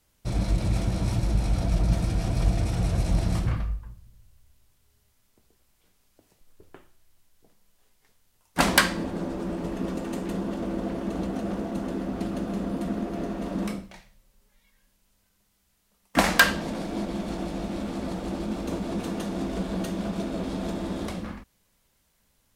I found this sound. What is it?
mrecord21 lift raws
The raw recordings of a car elevator from different point of views.